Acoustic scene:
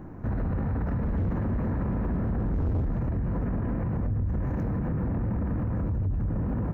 car